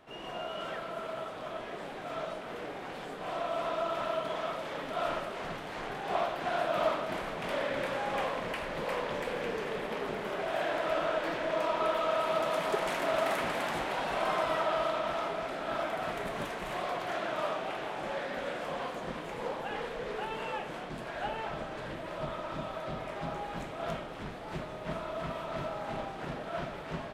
Football Crowd - Chanting Pochettino - Southampton Vs Hull at Saint Mary's Stadium
Recorded at Southampton FC Saint Mary's stadium. Southampton VS Hull. Crowd chanting for Pochettino (Manager).